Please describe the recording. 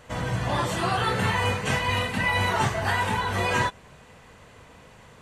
31.10.10: about 23.00. in front of Corner Pub on Kosciuszki street in Poznan. the dancing sound recorded out of widows. I was sitting on the street. from time to time the master of ceremony's voice is audible.